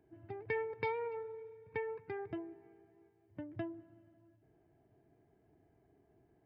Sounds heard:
electric guitar, guitar, plucked string instrument, musical instrument, music